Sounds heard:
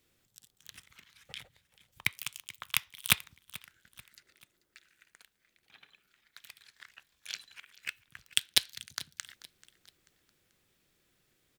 crack